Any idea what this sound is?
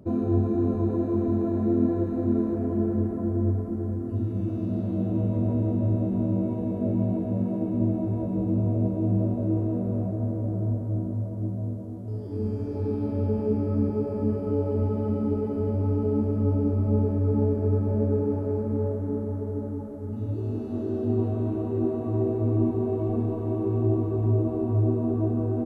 relaxation music #7
Relaxation Music for multiple purposes created by using a synthesizer and recorded with Magix studio.